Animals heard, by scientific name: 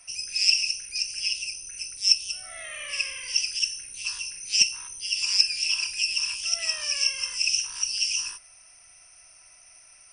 Dendropsophus minutus, Leptodactylus podicipinus, Physalaemus albonotatus, Scinax fuscovarius